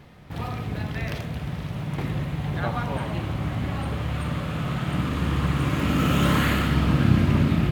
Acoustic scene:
residential area